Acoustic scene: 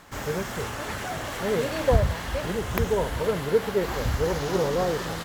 park